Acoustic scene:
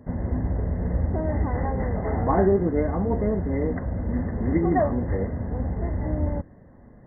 restaurant